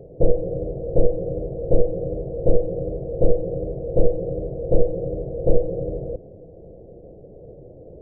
STM3 thumper 3
Same as thumper_1 except more very deep but faint bass. The mids hit a little harder.
beat, under-water